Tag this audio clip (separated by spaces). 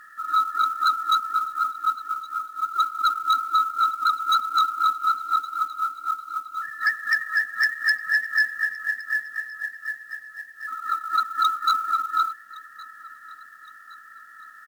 fx synthesizer hollow effects sound